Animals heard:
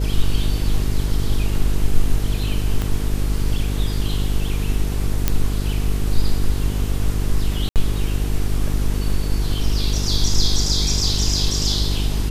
Black-throated Green Warbler, Ovenbird, Red-eyed Vireo